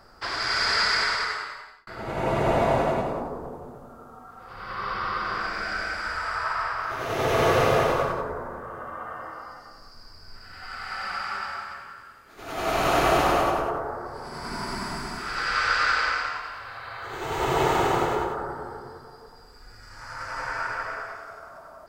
portal whisper
Just a mystery sound I've recorded and composed with Audacity. It would be good if you inform me when you use it in the comments section :)
ghost, horror, mystery, whisper, whispering